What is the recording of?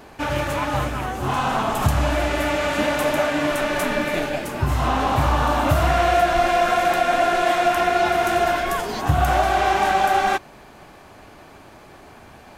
Old folks singing to their hearts' content in Beijing Central Park. A medium Chinese percussion group with around 90 old folks gathered.